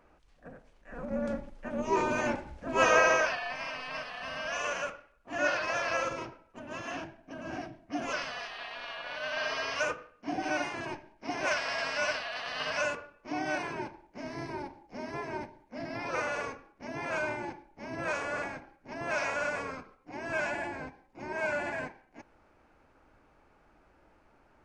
Demon Baby Cry 01 Mixdown 1
This is a sound I made in Audition with the use of pitch bending and some muddling techniques. It was also crafted from: